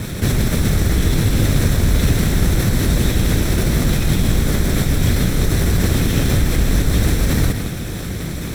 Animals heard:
Red-eyed Vireo